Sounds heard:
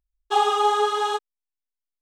singing, musical instrument, human voice, music